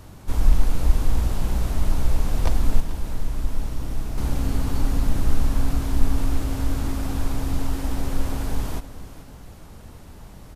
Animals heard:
Black-throated Green Warbler